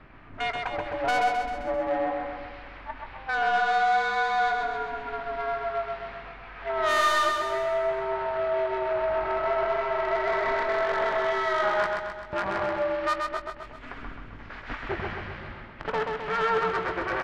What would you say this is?
Weird Balloon Sounds
Letting out air out of a balloon. It screams and whines but that's how things are going to be.
vibration, blow, rubber, fly, air, away, balloon-flying, air-flow, balloon, fart, empty, flying-away, blowing, flying, zoom-h2